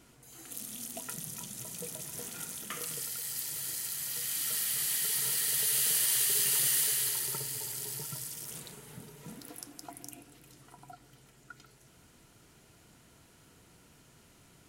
The tap, from low to high intensity opens and then closes slowly.
Foreground.
Recorded with Zoom H4.
Deleted teh background noise and increased the intensity of water in Adobe Audition.
recording, water